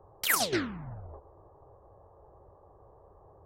Laser Shot Small 1
Small laser gun shot.